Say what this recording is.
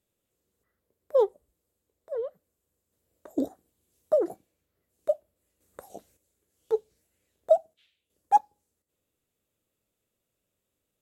pop mouth sounds
pop, mouth, interface, cartoon